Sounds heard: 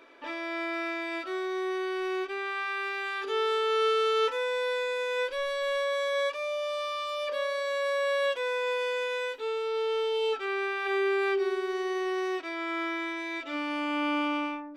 bowed string instrument, musical instrument, music